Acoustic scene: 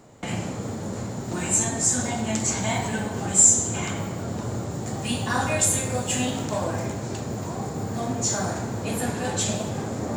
subway station